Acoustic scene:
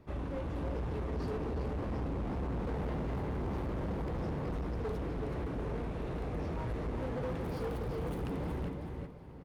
subway